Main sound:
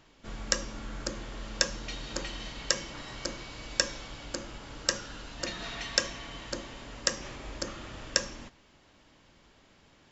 valve